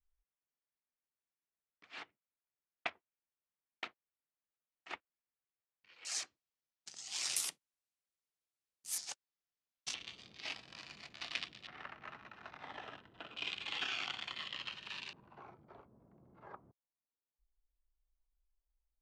Tearing Paper Index Cards By Hand
Sound effect of paper index cards being torn, by hand, with multiple performances at different speeds and intensities. Recorded on a Neumann KMR 81i into high-end studio preamps.
Trimmed in Pro Tools with a gentle High Pass filter, no other effects added.
tearing, tearing-paper, ripping, sound-effect, paper, tear